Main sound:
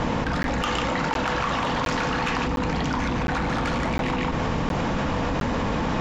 pump